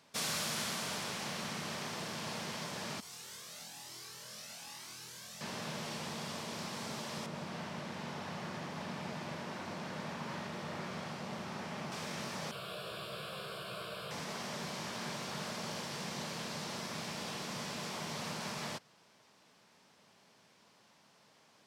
noisy industrial factory ambience2 with releases
ambience, factory, industrial, noisy, releases